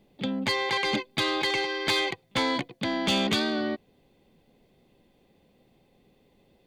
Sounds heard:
electric guitar, guitar, plucked string instrument, musical instrument, music